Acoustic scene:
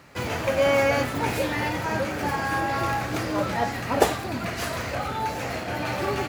crowded indoor